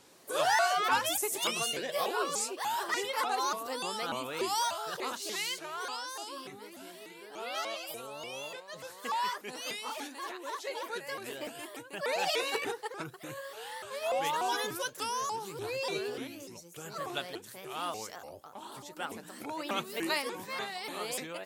Interior vocal (French) ambiences: garden party or reception for a non-specific celebration